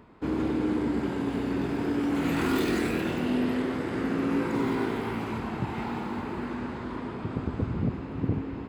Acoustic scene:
street